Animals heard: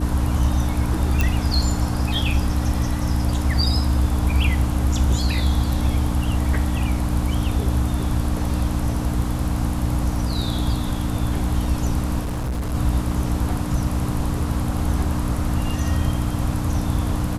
Eastern Kingbird, Gray Catbird, Red-winged Blackbird, Wood Thrush